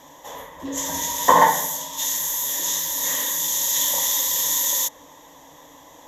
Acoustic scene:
restroom